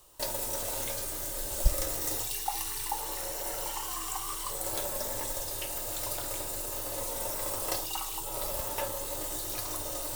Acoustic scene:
kitchen